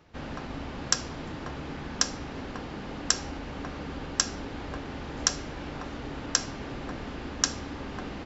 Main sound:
valve